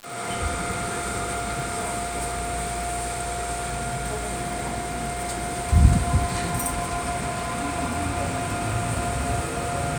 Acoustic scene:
subway